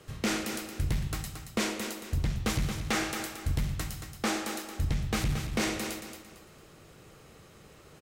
Funk Shuffle D
Funk Shuffle 90BPM